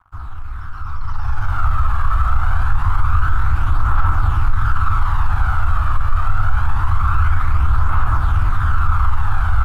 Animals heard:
Black-throated Blue Warbler, Veery